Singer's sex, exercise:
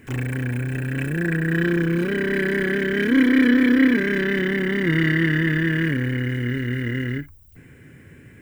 male, arpeggios